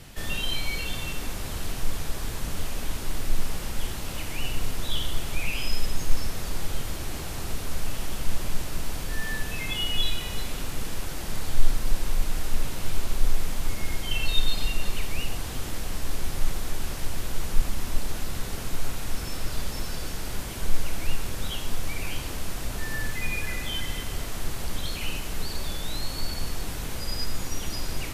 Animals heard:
Eastern Wood pewee, Hermit Thrush, Red-eyed Vireo, Scarlet Tanager